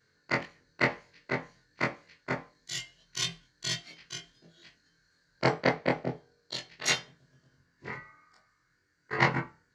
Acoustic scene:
kitchen